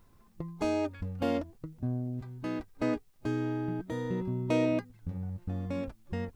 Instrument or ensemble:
acoustic guitar